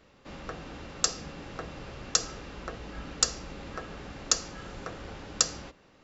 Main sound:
valve